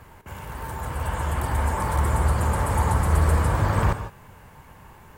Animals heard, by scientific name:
Microcentrum rhombifolium